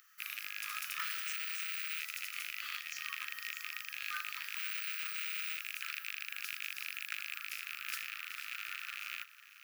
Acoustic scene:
bus